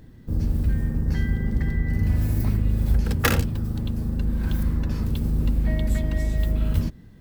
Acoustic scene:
car